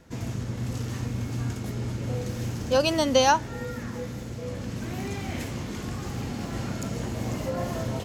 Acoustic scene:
crowded indoor